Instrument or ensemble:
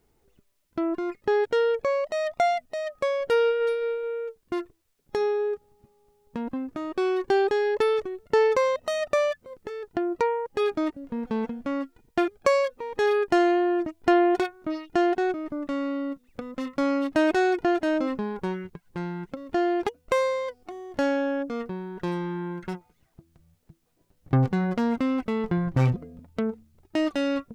acoustic guitar